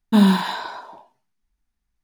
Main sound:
sigh